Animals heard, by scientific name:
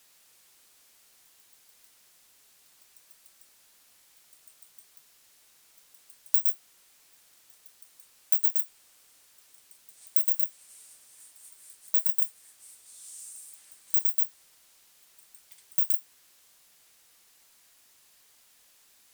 Poecilimon zimmeri